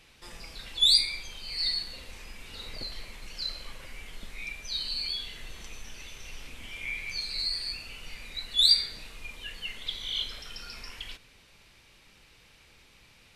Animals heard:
Apapane, Iiwi